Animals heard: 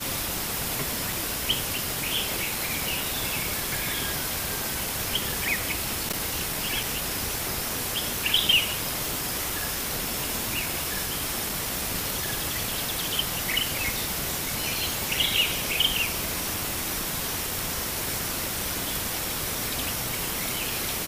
Common Bulbul